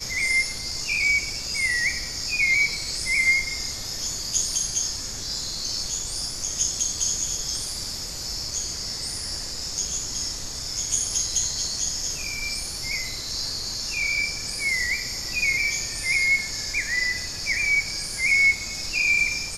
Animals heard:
Elegant Woodcreeper, Hauxwell's Thrush, unidentified bird